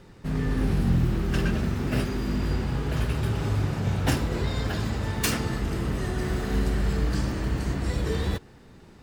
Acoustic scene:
street